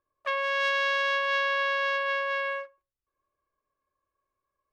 trumpet-csharp5
Part of the Good-sounds dataset of monophonic instrumental sounds.
trumpet, single-note, sample